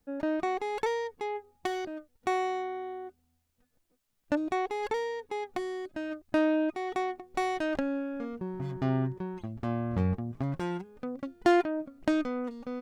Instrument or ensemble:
acoustic guitar